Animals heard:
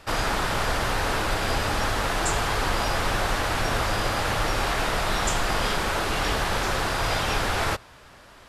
Rufous-capped Warbler